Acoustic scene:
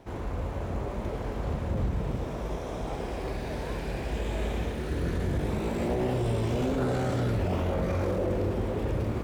street